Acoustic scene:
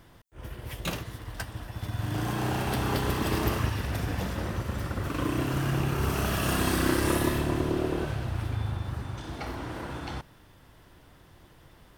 residential area